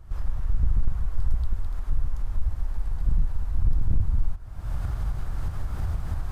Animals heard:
Yellow-rumped Warbler